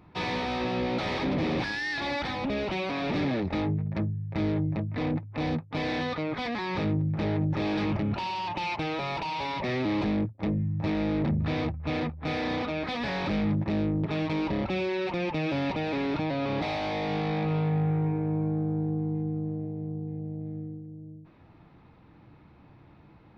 Is it D Sharp G Sharp or F Sharp
Electric guitar low distortion blues style based on D Sharp, G Sharp and F Sharp (you pick)
blues, electric, notes, sharp, guitar